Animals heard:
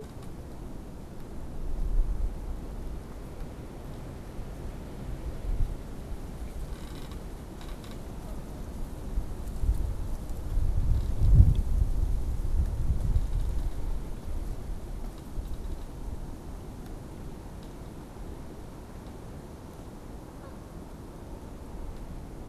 Canada Goose